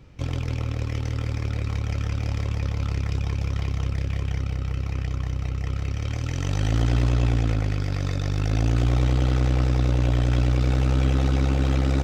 Motor 2 TASCAM 0245
A single Mercury Verado 300 Hp outboard motor, recorded with Tascam DR-60D. Starting and running out of water.
300, boat, Hp, Mercury, motor, Outboard, Verado